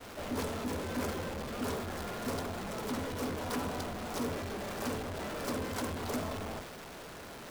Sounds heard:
crowd, human group actions